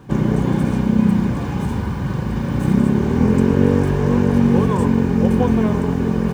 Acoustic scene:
street